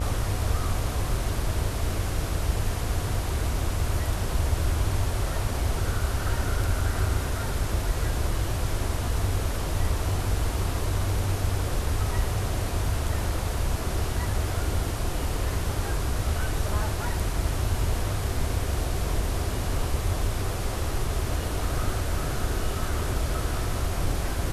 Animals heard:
American Crow, Canada Goose